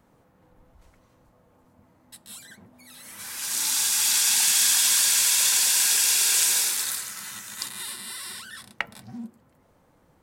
sinking turning on and off
Turning on a kitchen sink and turning it off
turn-on, water, sink-running